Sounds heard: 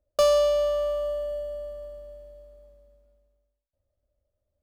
acoustic guitar, guitar, plucked string instrument, musical instrument, music